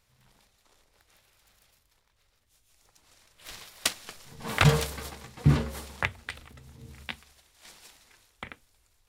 rocks rolling with metal violent hits
Foley SFX produced by my me and the other members of my foley class for the jungle car chase segment of the fourth Indiana Jones film.
hits, metal, rocks, rolling, violent